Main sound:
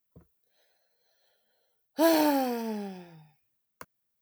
sigh